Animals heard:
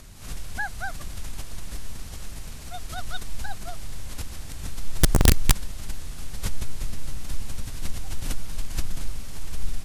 Hawaiian Petrel